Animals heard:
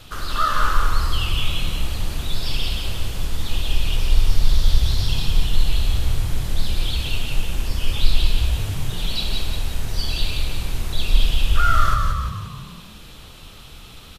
American Crow, Eastern Wood pewee, Ovenbird, Red-eyed Vireo